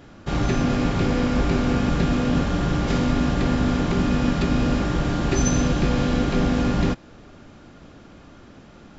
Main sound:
slide rail